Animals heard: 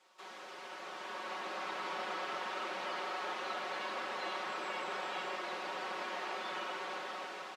Golden-crowned Kinglet, Winter Wren